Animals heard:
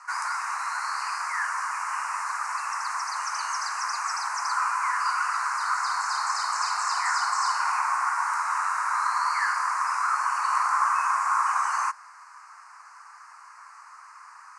Black-throated Blue Warbler, Eastern Wood pewee, Ovenbird, Red-eyed Vireo, Scarlet Tanager, Veery